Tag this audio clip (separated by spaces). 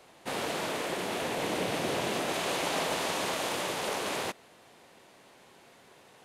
close lapping ocean splash portugal sea